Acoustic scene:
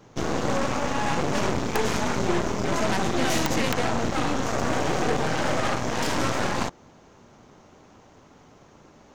restaurant